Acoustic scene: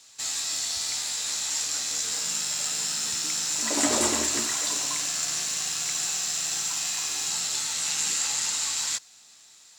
restroom